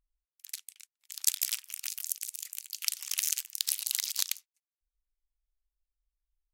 unwrapping a hard candy from its plastic wrapper.